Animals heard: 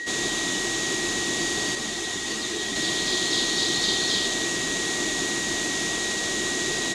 Black-throated Green Warbler, Ovenbird